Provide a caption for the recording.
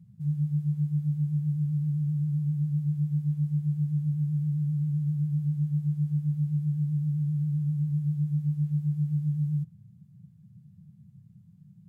Read the description on the first file on the pack to know the principle of sound generation.
This is the image from this sample:
processed through Nicolas Fournell's free Audiopaint program (used the default settings).
I also notice this file is now stereo, with different signals on each channel.